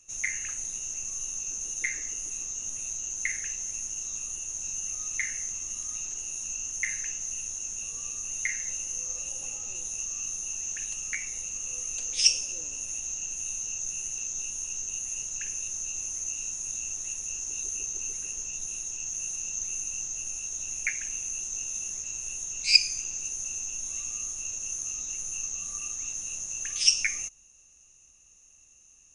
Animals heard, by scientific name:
Dendropsophus minutus, Leptodactylus podicipinus, Pithecopus azureus